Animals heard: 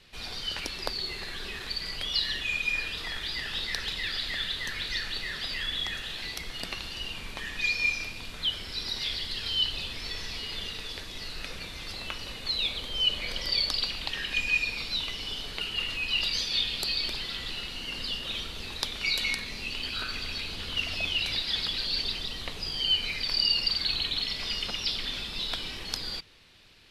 Apapane, Hawaii Amakihi, Hawaii Creeper, Iiwi, Northern Cardinal